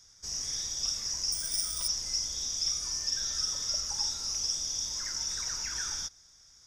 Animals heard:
Collared Trogon, Hauxwell's Thrush, Russet-backed Oropendola, Thrush-like Wren